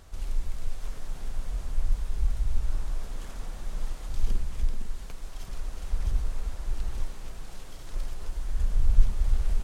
Recorded near Pattaya beach far away from Pattaya City with a cheap condenser conference microphone.
Beach, Nature, Trees, Waves, Wind